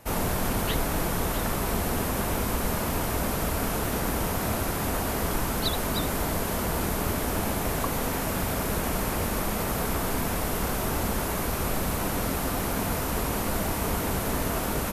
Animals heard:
Gray-crowned Rosy-Finch